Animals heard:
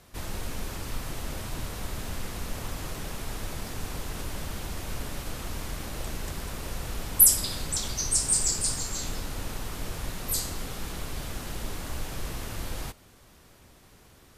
Red Squirrel